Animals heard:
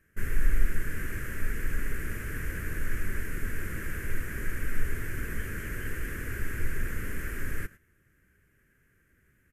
Rock Wren